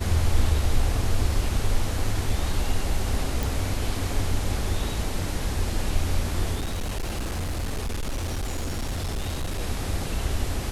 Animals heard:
Brown Creeper, Eastern Wood-Pewee